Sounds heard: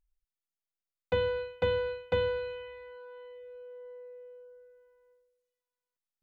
piano, keyboard (musical), musical instrument, music